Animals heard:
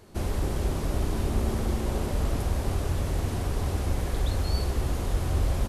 Eastern Wood-Pewee